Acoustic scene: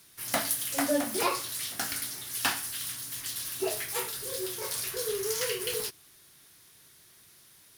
restroom